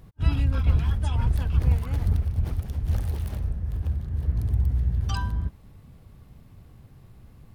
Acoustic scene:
car